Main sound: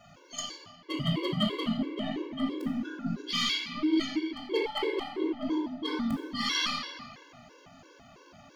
laughter